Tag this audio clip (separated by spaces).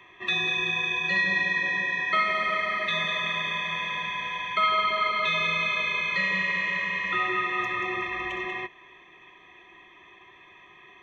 19th-sentury antique bell bells clock grandfather-clock sound-poetry